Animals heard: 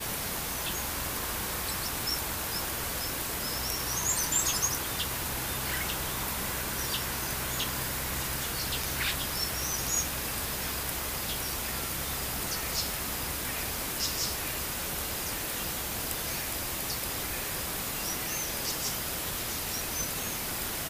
Mariqua Sunbird